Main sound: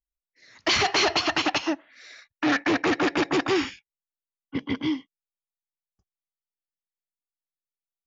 cough